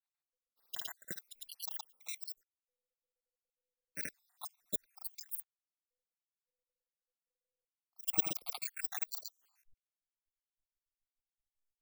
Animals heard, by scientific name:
Tessellana tessellata